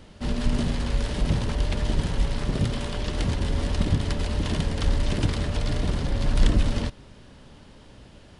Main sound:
car